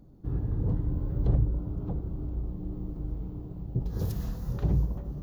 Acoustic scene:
car